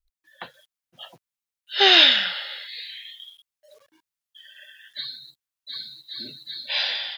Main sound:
sigh